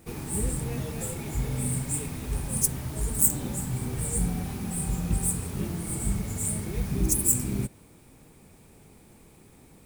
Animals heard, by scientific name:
Ephippiger ephippiger